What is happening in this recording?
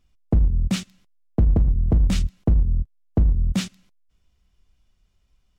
Beefy Kick n Snare 84 bpm
84bpm, beat, beefy, drumloop, hard, kick, loop, sample, snare